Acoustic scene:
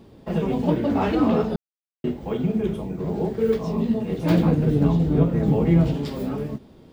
crowded indoor